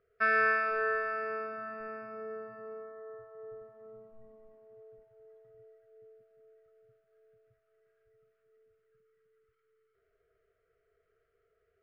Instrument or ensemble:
strumstick